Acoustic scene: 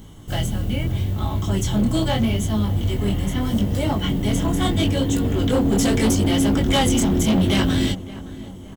car